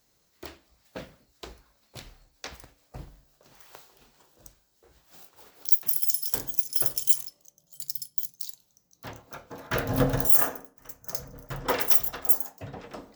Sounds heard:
door open close, footsteps, keychain